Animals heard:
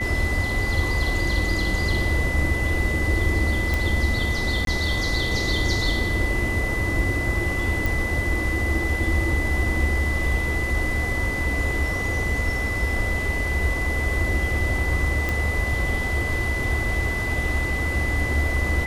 Ovenbird